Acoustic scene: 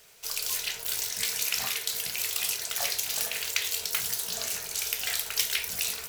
restroom